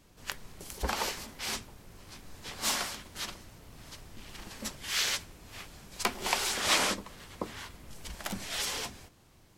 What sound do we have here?
wood 03b slippers shuffle
Shuffling on a wooden floor: slippers. Recorded with a ZOOM H2 in a basement of a house: a large wooden table placed on a carpet over concrete. Normalized with Audacity.